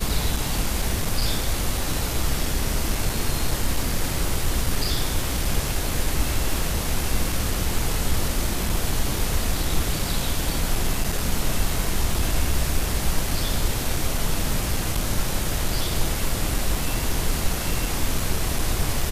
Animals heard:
Black-throated Green Warbler, Common Yellowthroat, Red-breasted Nuthatch, Yellow-bellied Flycatcher